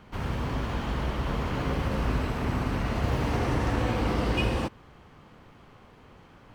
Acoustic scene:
street